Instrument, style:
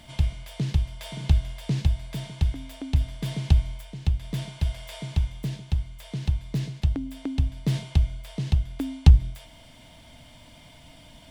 drum kit, afrocuban